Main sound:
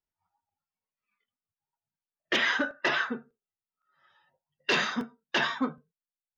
cough